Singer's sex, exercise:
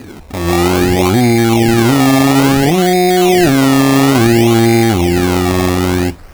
male, arpeggios